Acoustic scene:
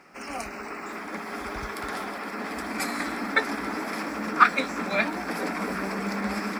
bus